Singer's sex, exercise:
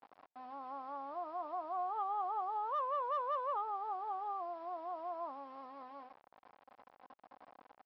female, arpeggios